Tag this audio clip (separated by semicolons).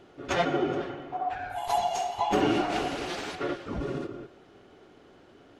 slide; weird; fade; shift; effect; noise; pitch; thatjeffcarter; strange; electronic; 50-users-50-days